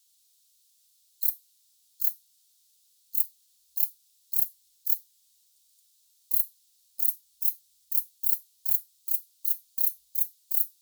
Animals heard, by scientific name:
Platycleis albopunctata